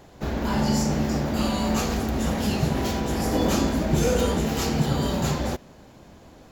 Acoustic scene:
cafe